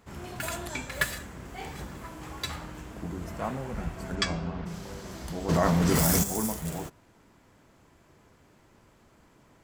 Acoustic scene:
restaurant